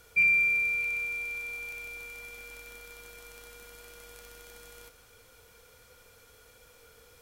just the single note. no effect.
note, rhodes